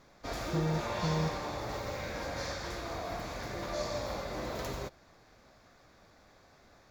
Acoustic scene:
crowded indoor